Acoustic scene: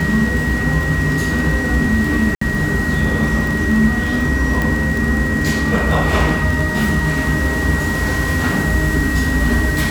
restaurant